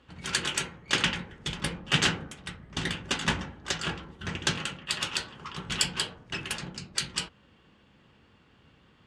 Rattling Locks
bolt, clang, close, door, lock, locking, metal, rattling, unlock, unlocking